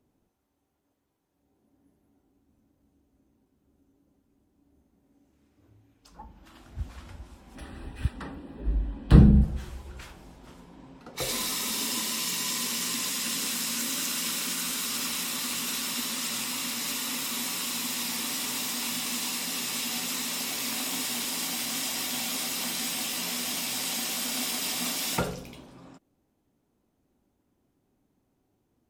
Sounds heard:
door open close, footsteps, running water